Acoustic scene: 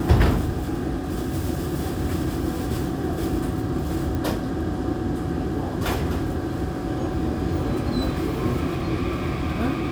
subway